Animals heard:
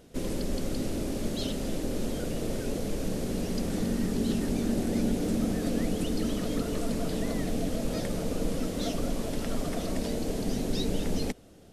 Hawaii Amakihi